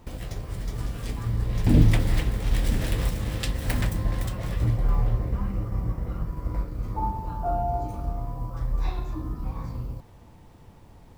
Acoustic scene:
elevator